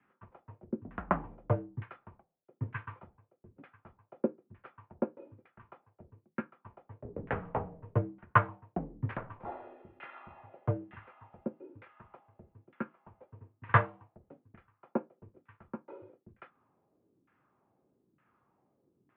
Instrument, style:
drum kit, latin